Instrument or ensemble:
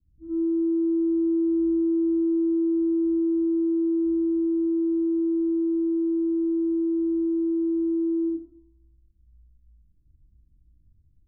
accordion